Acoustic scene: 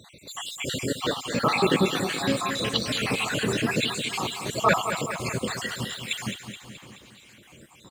crowded indoor